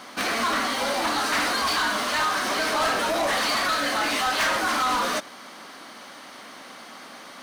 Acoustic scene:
cafe